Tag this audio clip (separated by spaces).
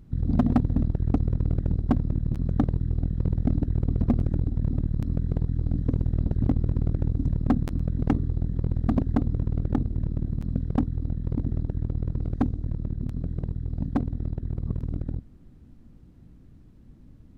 diesel rail-way locomotive